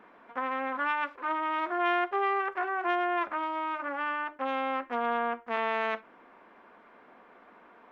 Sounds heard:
trumpet, brass instrument, musical instrument, music